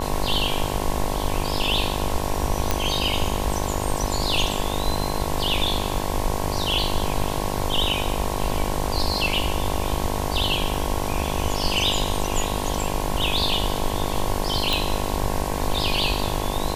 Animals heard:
Black-throated Green Warbler, Blackburnian Warbler, Eastern Wood pewee, Red-eyed Vireo